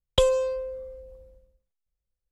SanzAnais 72 C4 bzz
a sanza (or kalimba) multisampled with tiny metallic pieces that produce buzzs